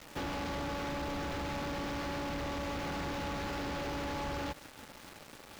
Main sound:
fan